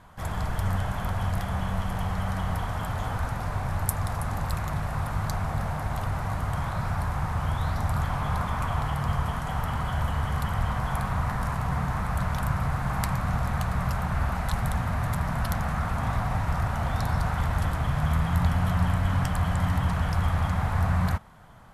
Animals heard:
Northern Cardinal